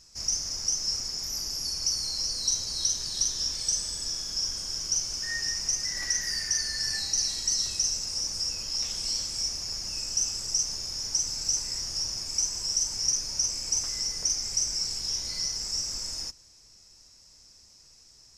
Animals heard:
Black-capped Becard, Black-faced Antthrush, Black-tailed Trogon, Chestnut-winged Foliage-gleaner, Dusky-capped Greenlet, Hauxwell's Thrush, unidentified bird